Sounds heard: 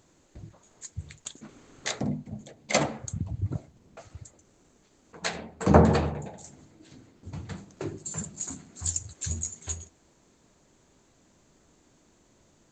door open close, footsteps, keychain